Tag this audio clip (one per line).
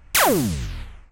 shot
laser
action
classic
videogame
shooting
retro
spaceship